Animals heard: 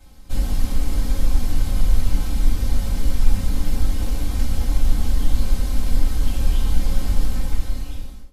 Red-eyed Vireo